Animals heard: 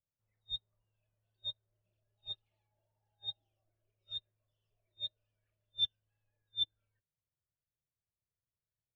Pygmy Batis